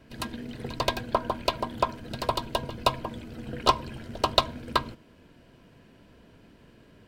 Drumming with my finger on a metallic, wet sink.
Recorded with Sony TCD D10 PRO II & Sennheiser MD21U.